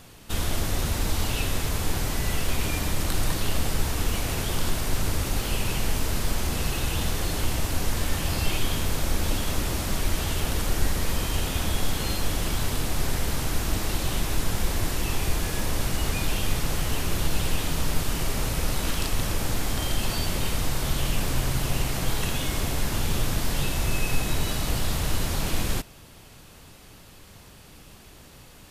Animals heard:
American Robin, Hermit Thrush, Red-eyed Vireo